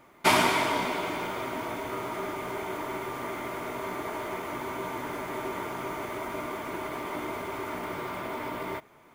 SERVER FANS AT START SLOWING DOWN
Serverroom server fans slowing down fan computer noise
Serverroom, slowing, fan, noise, computer, down, fans, server